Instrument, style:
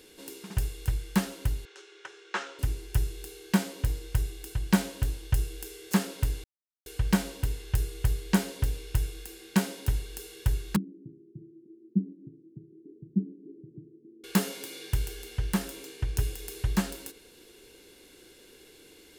drum kit, rock